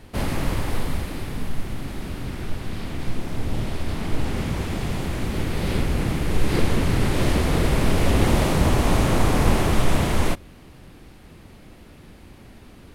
porto 22-05-14 waves during a storm, wind .1
Breaking waves in a stormy day with wind, sand beach
ocean, water, sea-side, atlantic, storm, waves, rock, beach, binaural, wind